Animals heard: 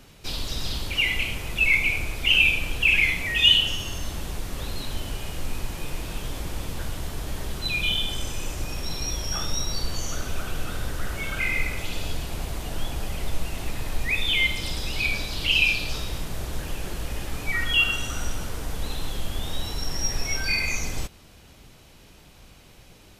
American Crow, American Robin, Black-throated Green Warbler, Eastern Wood pewee, Ovenbird, Wood Thrush